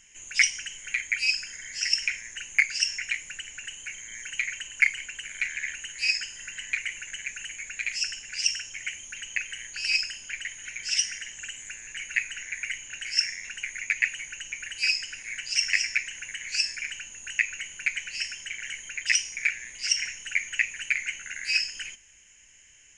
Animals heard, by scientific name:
Dendropsophus minutus, Leptodactylus podicipinus, Pithecopus azureus